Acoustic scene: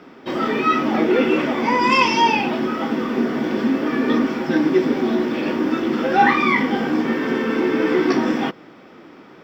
park